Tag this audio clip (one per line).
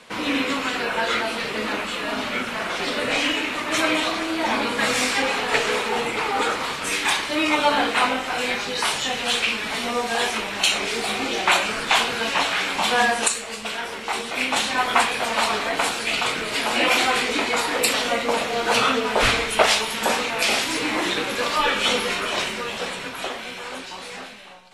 people
field-recording
corridor
poland
hig-heels
steps
voices
court
poznan